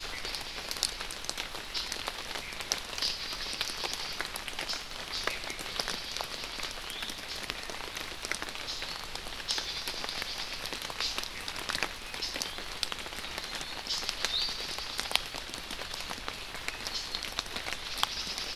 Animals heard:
Iiwi